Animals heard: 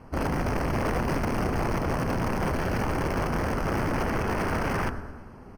Blue-headed Vireo, Hermit Thrush